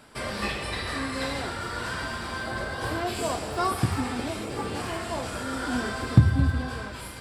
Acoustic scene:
cafe